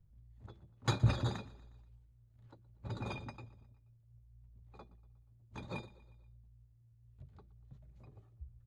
Opening, Unloading a Box of Bottles FF398
Opening box, taking bottles out of box, placing bottles on hard surface, glass bottles clinking
bottles, clinking, Opening-box